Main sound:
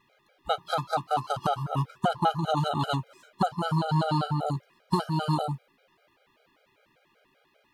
laughter